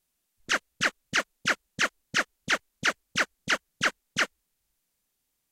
Shooting Laser
Space, Laser